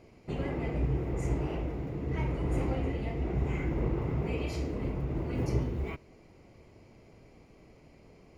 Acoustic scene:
subway